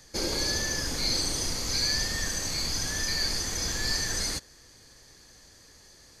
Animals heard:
Fasciated Antshrike, unidentified bird